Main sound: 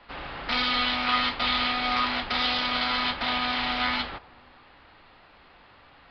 slide rail